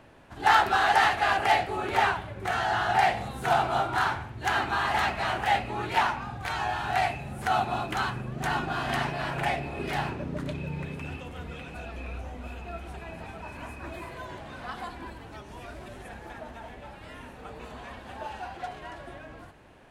marcha de las putas y maracas 11 - mas gritos
Nunca sumisas, cada vez somos más. A la calle los mirones.
calle, chile, crowd, gritos, leonor, maracas, marcha, protest, protesta, putas, santiago, silvestri, street